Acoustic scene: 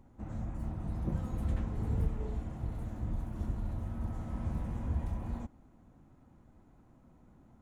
bus